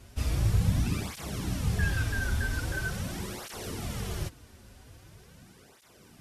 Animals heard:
Brown Jay, Long-tailed Manakin